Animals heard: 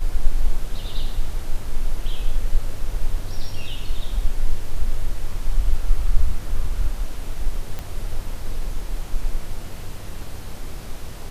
Red-eyed Vireo